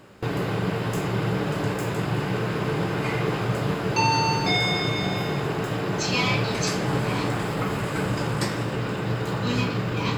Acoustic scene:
elevator